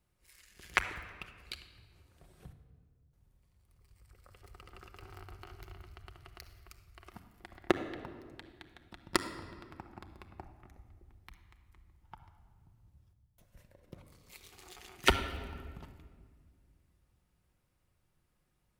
caja de gafas
box, caja, close-up, crack, gafas, glasses